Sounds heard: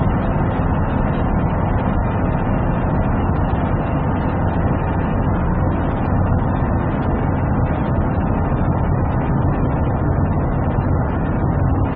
thunder, rain, water, thunderstorm